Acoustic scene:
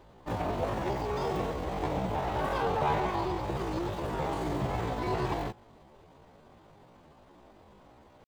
subway station